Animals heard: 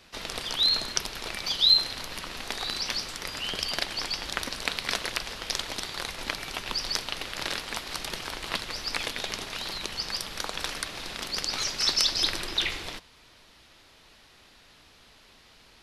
Hawaii Amakihi, Iiwi, Omao